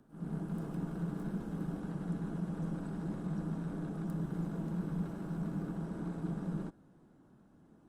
Refrigerator Running recorded from the exterior